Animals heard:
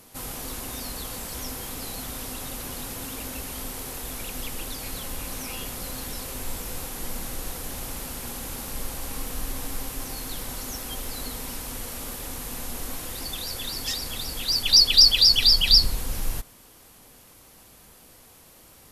Hawaii Amakihi, House Finch, Warbling White-eye